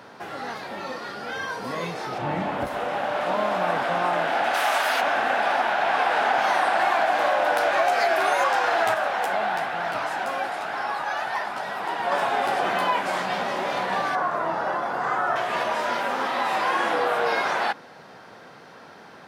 Soccer Stadium 06
Field-recording of a Dutch soccermatch.
Recorded in the Cambuur Stadium in Leeuwarden Netherlands.